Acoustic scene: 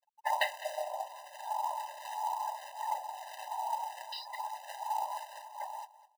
kitchen